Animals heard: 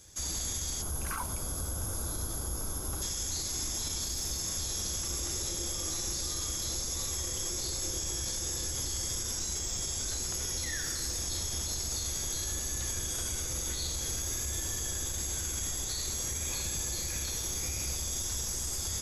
Buff-throated Woodcreeper, Collared Forest-Falcon, Long-billed Woodcreeper, unidentified bird